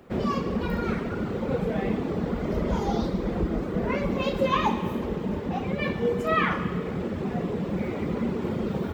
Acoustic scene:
subway station